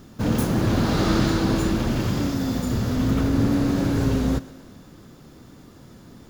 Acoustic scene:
bus